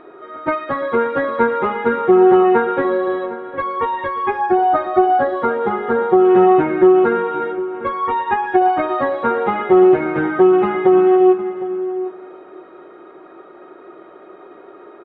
This is a techno-esc sample I created using FL Studio 12.